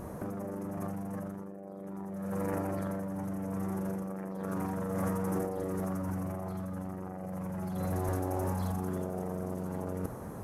20060620.plane.flies.over.forest.summer00
a plane passes and fades out leaving only the sound of cicadas / un avion pasa y se extingue dejando solo el sonido de las chicharras